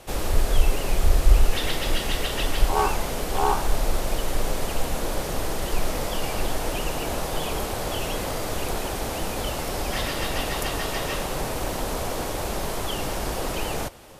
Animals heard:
American Robin, Common Raven, Steller's Jay